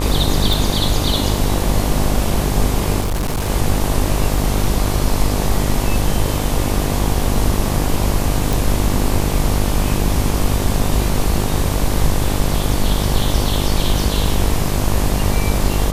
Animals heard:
Eastern Wood pewee, Hermit Thrush, Ovenbird